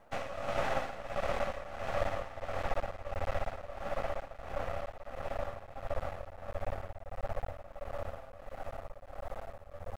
Hail Jah Rastafari - A Cappella Chant with echo/delay
delay, hail, hail-jah-rastafari, rasta, reverb